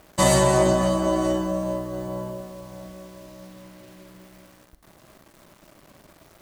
cythar chord arpeggio freezing